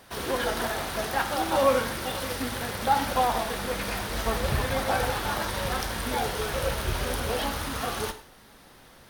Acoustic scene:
park